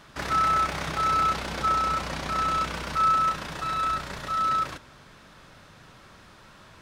truck throaty backup slow with beeps and door open close slam real but with voices Saravena, Colombia 2016